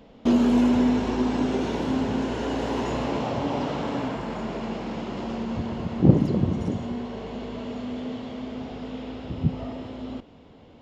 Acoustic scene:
street